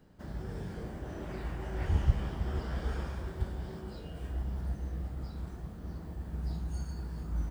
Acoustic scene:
residential area